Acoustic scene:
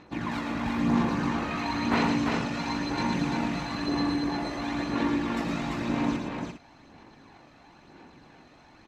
cafe